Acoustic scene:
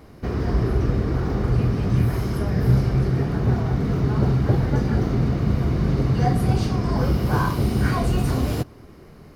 subway